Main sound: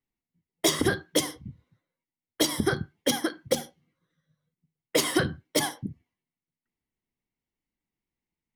cough